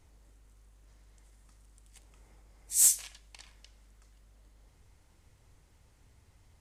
Opening a soda bottle.